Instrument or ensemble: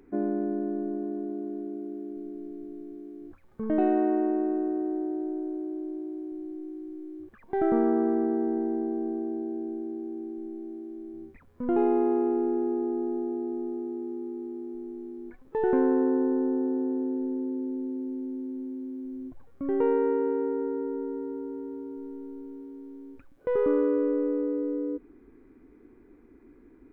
electric guitar